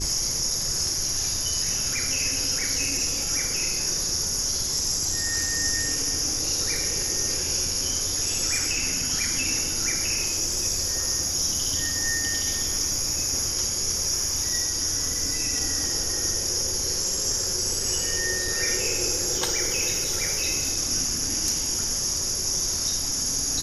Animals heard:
Black-faced Antthrush, Buff-breasted Wren